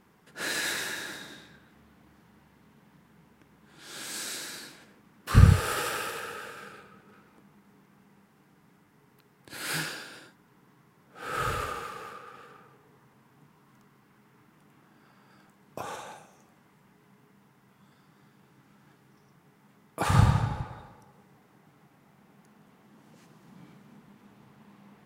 Breathing Sighs
Sigh, Breathing, Groaning